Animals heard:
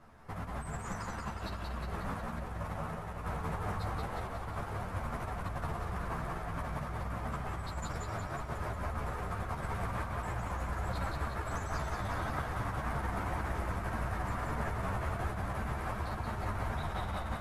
Black-capped Chickadee, Red-winged Blackbird